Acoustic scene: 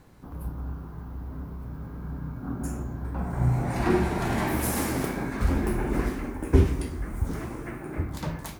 elevator